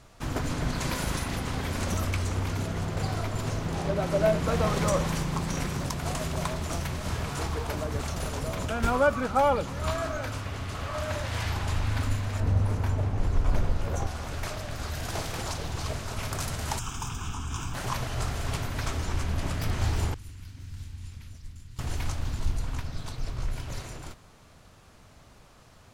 Horse Carriage Through Edfu Egypt
Horse carriage ride through streets of Edfu Egypt
carriage, coach, ambient, ride, temple, soundscape, Nile, city, streets, field-recording, crowd, ambience, traffic, equine, atmosphere, horses, clip, ambiance, hooves, Egypt, Arabic, general-noise, clop, urban, horse, buggy, street, Edfu, people, noise